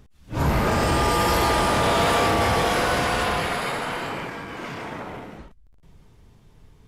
Some kind of Hollow roar
I tried making a Hollow's roar from Bleach. Not quite sure how it turned out.
Bleach, Hollow, Howling, Monster, Roar